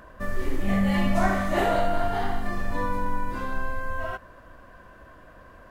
Alabama roadtrip. Finally arrived in Alabama. Attempts at setting up a karaoke machine fail for a while. This is the result.
distortion, equipment, loud, Malfunction, microphone, music, scream, speaker, Squeak, squeal